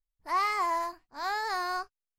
Someone (ugly) saying hey! without words